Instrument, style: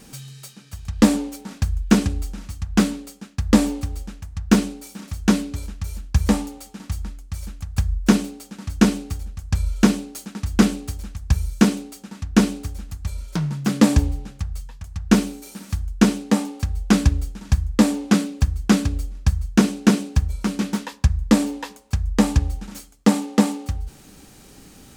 drum kit, rock